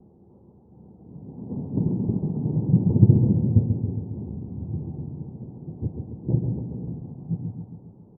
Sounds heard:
thunder, rain, water, thunderstorm